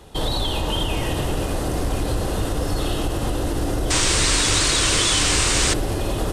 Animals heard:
Red-eyed Vireo, Veery